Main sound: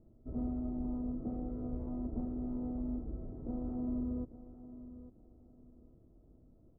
slide rail